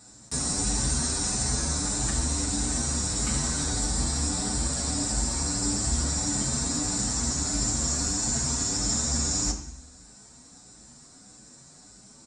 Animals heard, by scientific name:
Platypleura kaempferi